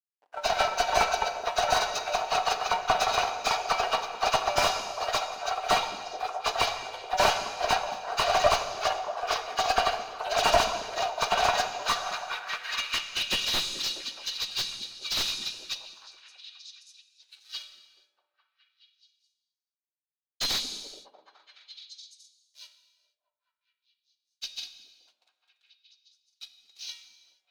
Metal pot, rattle on stove top
metal pot rattling on a stove top
pan, rattle, top, Kitchen, stovetop, pot, metal, stove, shake, cooking